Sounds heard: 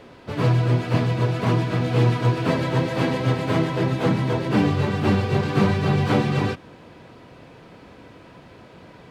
musical instrument, music